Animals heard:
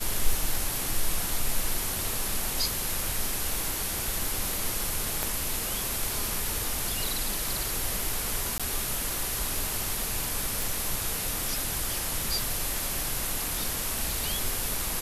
Hawaii Amakihi, House Finch, Warbling White-eye